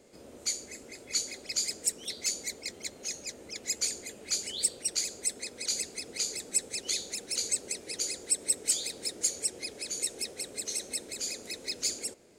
1138woodpecker juvenile adult2
Great spotted woodpecker (Dendrocopos major) juveniles sitting in their nest hole in a tree, calling for their parents to be feeded. Adult woodpecker flying around, giving warning calls, because I'm very close to the nest entrance. Vivanco EM35 on parabolic dish with preamp into Marantz PMD 671.
breeding, nest, chicks, juvenile, call, woodpecker, birds